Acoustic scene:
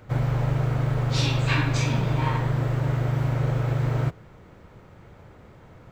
elevator